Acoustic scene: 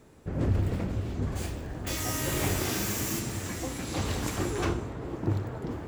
bus